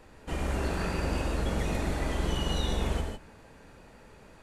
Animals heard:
Apapane, Iiwi